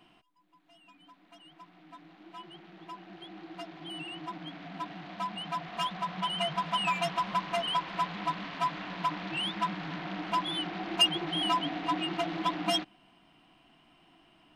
An atmosphere created with a few of Xoxos plugins from his bundle "The sounds of nature", wind, rain, sparrow and goose are all synthesized inside his plugins. Effects applied: Reverb and delay. Created with FL Studio 7 XXL
environment, sparrow, rain, goose, authumn, storm